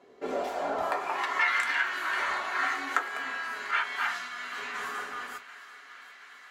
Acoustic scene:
cafe